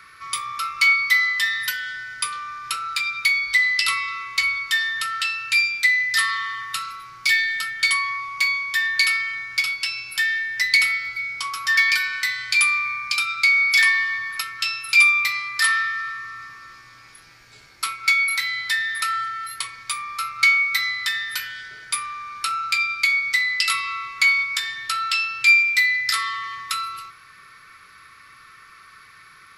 A fairly old plastic Santa head music box that plays jingle bells as his head spins around. This is the long controlled version recorded in the laundry room with the DS-40.